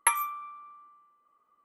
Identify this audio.
childs-toy cracktoy crank-toy metal musicbox toy
cracktoy, crank-toy, toy, metal, childs-toy, musicbox